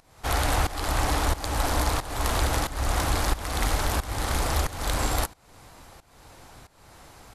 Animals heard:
unidentified bird